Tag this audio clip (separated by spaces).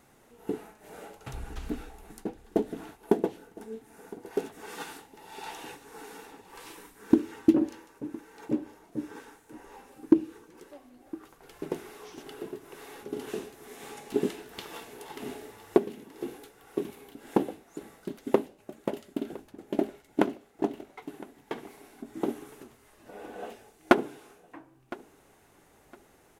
Piramide-Ghent Sonic-Snap Zakaria